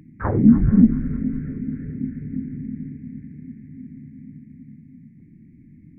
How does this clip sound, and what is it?
there is a long tune what i made it with absynth synthesiser and i cut it to detached sounds
digital, ambience, reverb, experimental, synth, atmosphere, sample, ambient, drone, space, deep, dark, horror, noise, sound-effect